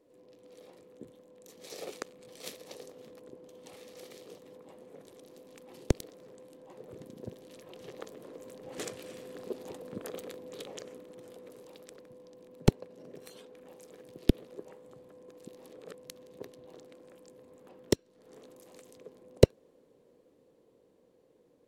The sound of cereal in a bowl with milk being pushed around with a spoon.
It sounds a bit like squelching gore or worms writhing in gore. unfortunately it has the occasional pop.